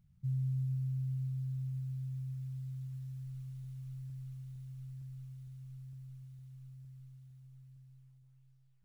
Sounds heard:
piano, keyboard (musical), musical instrument, music